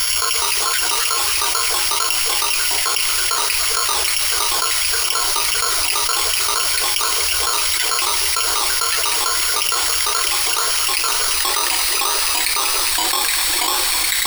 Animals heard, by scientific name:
Boana bischoffi, Boana faber, Leptodactylus latrans, Sphaenorhynchus surdus